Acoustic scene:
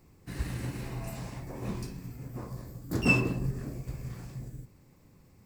elevator